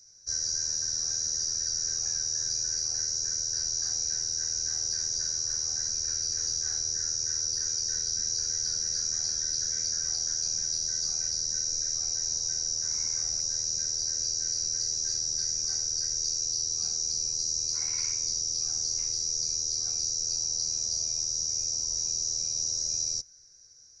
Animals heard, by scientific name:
Dendropsophus cruzi